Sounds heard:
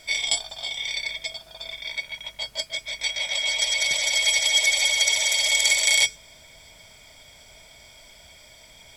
coin (dropping), domestic sounds and home sounds